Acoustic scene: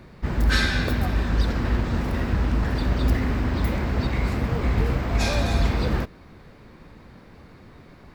street